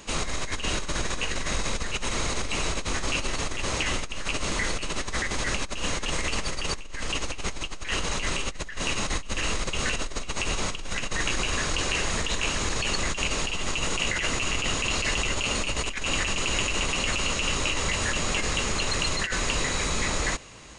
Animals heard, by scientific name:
Boana bischoffi, Sphaenorhynchus surdus